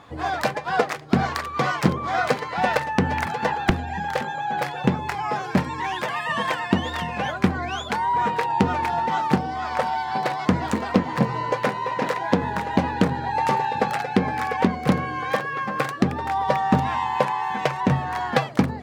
LEBANESE WEDDING Zaffeh - Haysa
Typical celebration of a Lebanese wedding